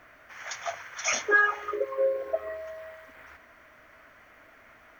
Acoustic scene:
elevator